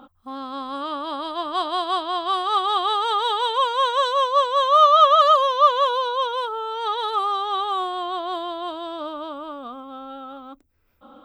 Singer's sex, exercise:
female, scales